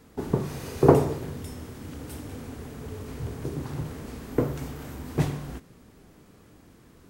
Soft Step in Wood
Suspense, Orchestral, Thriller